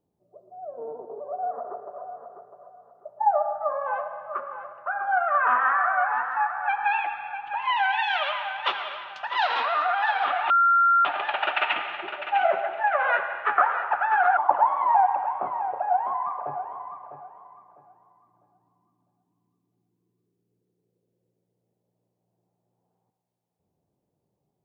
Dolphin Song 2
This is a lightly processed version of my latest sound, Dolphin Song 1. I added a little echo, reverb, and eq to bring out that underwater/dolphin sound a little. Enjoy.